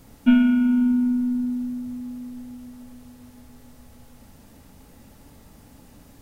Hitting a large pot lid
bang, kitchen, lid, metal